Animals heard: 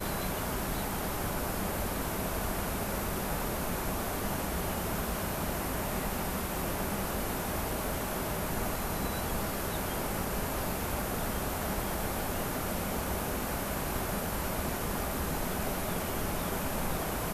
Gray-crowned Rosy-Finch, Rock Wren, White-crowned Sparrow